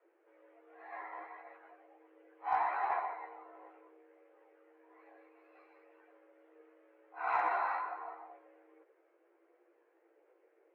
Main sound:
sigh